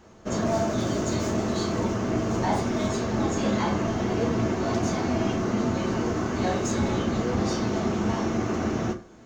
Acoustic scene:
subway